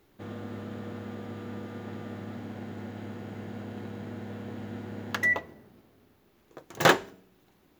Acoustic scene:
kitchen